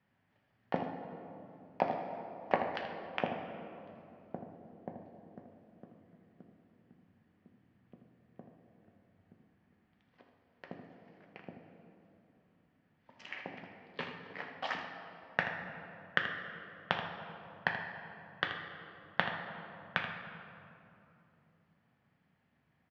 concrete 09b highheels shuffle tap
Shuffling on concrete: high heels. Recorded with a ZOOM H2 in a basement of a house, normalized with Audacity.
footstep, step, steps, footsteps